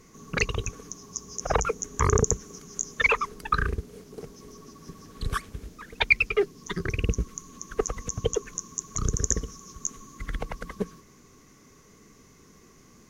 Alien Crickets
crickets, night, chirp, ambience, insects, sci-fi, bugs, alien